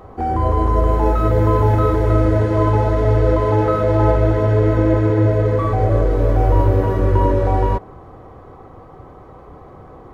relaxation music #51
Relaxation Music for multiple purposes created by using a synthesizer and recorded with Magix studio.